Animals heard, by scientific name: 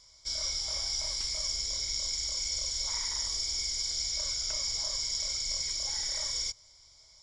Boana albopunctata, Boana lundii